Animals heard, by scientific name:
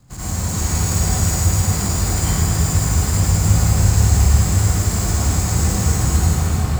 Neotibicen linnei